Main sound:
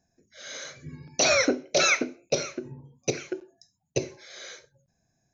cough